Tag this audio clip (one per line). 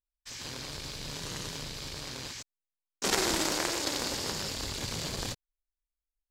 cartoon
deflate